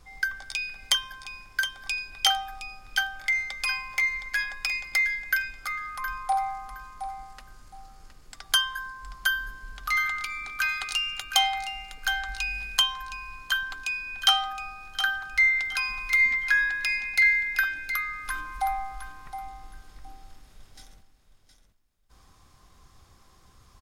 MrM MusicBox BlackSwan Ceramic
Music box revolved on a 12" x 12" ceramic tile.
Edited with Audacity. Recorded on shock-mounted Zoom H1 mic, record level 62, autogain OFF, Gain low. Record location, inside a car in a single garage (great sound room).